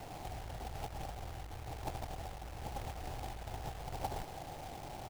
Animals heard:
Northern Cardinal, unidentified bird